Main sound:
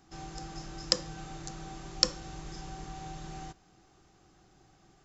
valve